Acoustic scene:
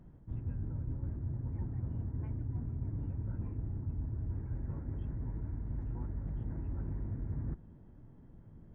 car